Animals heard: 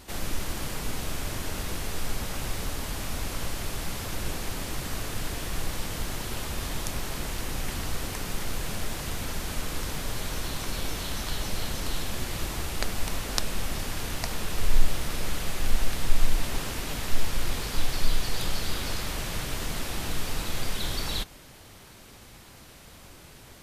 Ovenbird